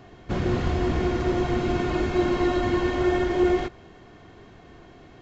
Incoming Train using brakes
Incoming Train With fade in and out at the beginning and end.